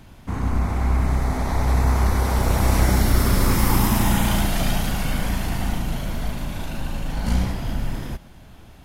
Semi without trailer
Recorded the 20th of January, 2020 in Las Vegas, NV on a Tascam DR-05x internal mics.
A semi truck without a trailer was passing by as I started the recording.
automobile, truck